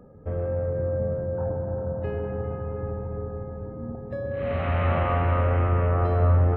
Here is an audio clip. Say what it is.
Made this sound with a base and a guitar.